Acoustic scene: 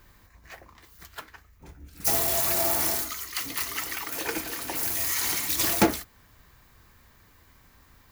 kitchen